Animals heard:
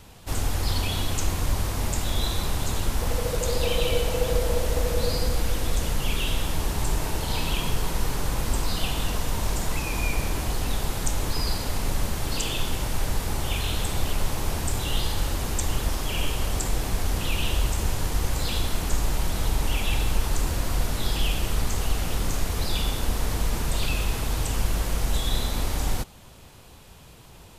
Eastern Wood pewee, Pileated Woodpecker, Red-eyed Vireo, Unknown